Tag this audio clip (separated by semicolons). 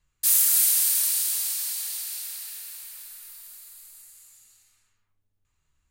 tools; r26